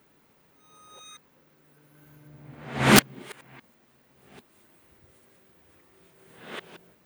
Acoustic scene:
kitchen